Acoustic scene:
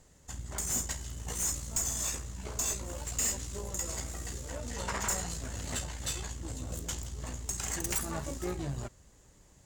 restaurant